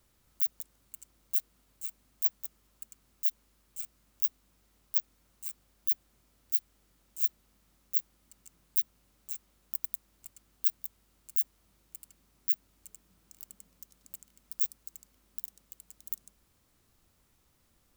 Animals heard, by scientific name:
Phaneroptera falcata